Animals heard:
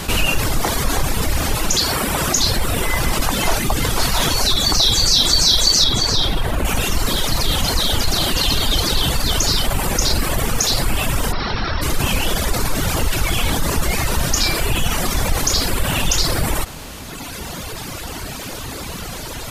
Hermit Thrush, Least Flycatcher, Ovenbird, Red-eyed Vireo